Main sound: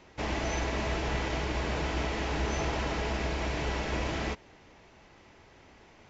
fan